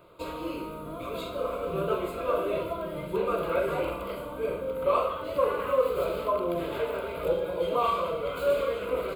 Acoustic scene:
cafe